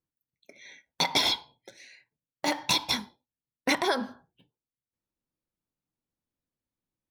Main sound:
throat clearing